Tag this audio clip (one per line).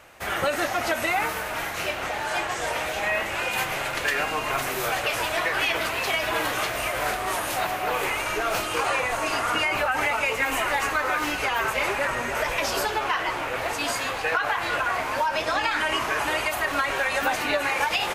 people
market
figueres